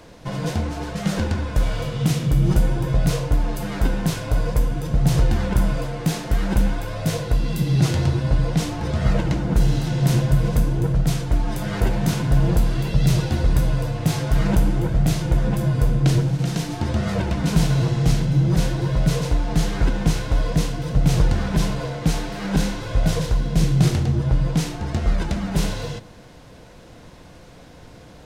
Riding on the highway around the city.
Made with Vogue MK2 synth and Garageband.